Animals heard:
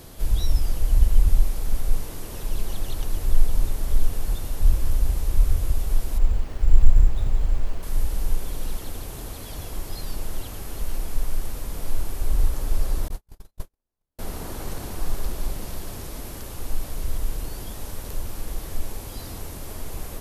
Hawaii Amakihi